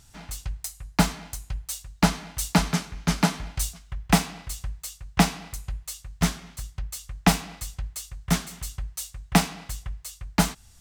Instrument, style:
drum kit, rock